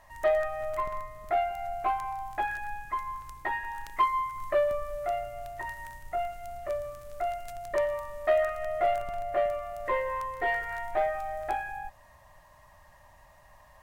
Linverno LP
Vivaldi's LInverno Largo Arranged to resemble LP sound.
analog, classic, classical, dark, dramatic, gloomy, Inverno, LP, midi, piano, vinyl, Vivaldi